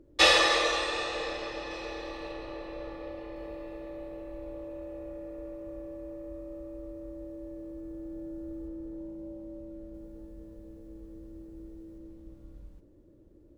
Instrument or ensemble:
clash cymbals